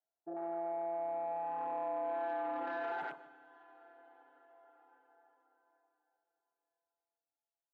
Movie Short Swell
I made this sound on my way to college!
Really easy movie sound! made with 3 reverse instruments layered and processed!
More coming up!
boom, cinematic, movie, reverse, swell, title, trailer, transition